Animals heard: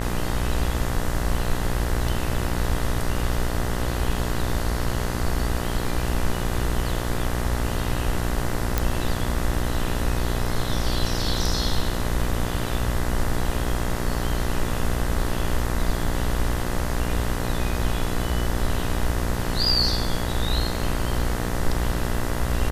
Blue-headed Vireo, Eastern Wood pewee, Hermit Thrush, Ovenbird, Red-eyed Vireo